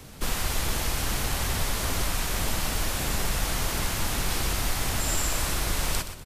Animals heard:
Brown Creeper